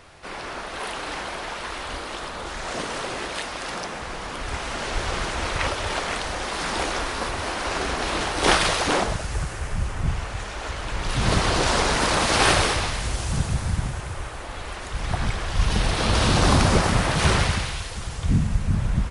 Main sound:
waves